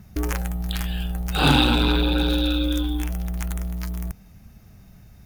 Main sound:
sigh